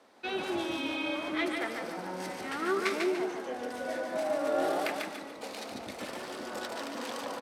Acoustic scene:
cafe